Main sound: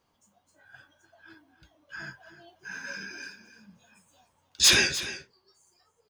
sneeze